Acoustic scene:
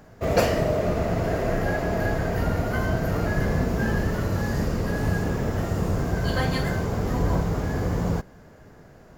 subway